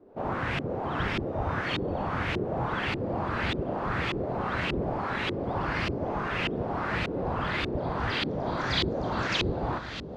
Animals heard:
Black-throated Blue Warbler, Black-throated Green Warbler, Ovenbird, Pine Warbler, Red-eyed Vireo